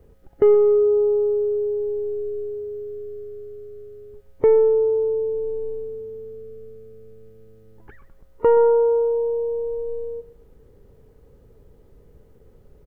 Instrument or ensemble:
electric guitar